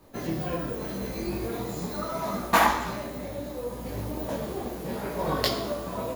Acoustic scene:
cafe